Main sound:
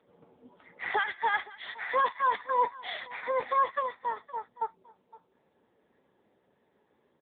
laughter